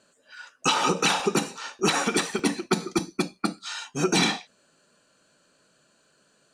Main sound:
cough